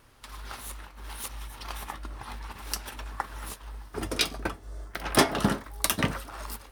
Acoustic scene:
kitchen